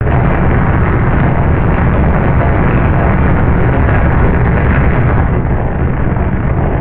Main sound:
mosquito